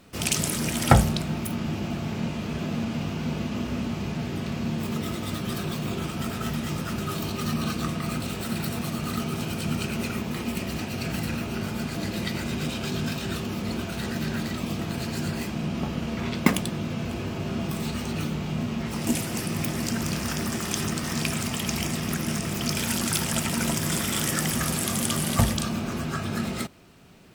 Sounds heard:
running water